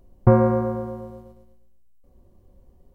Nord Drum TOM 5
Nord Drum mono 16 bits TOM_5
Drum, Nord